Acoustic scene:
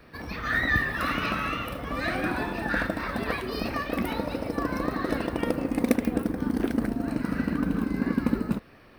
park